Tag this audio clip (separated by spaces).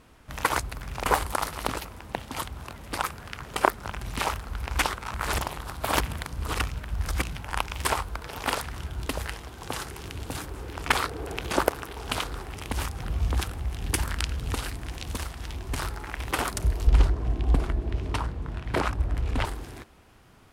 gravel stones walking dirt dust steps walk footsteps